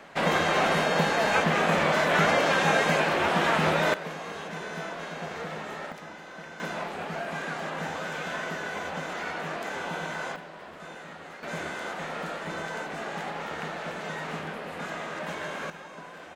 ambience large crowd ext plasa sant celoni amb grallers de fons
people, celoni, fons, sant, de, plasa, ambience, large, amb, grallers, ext, crowd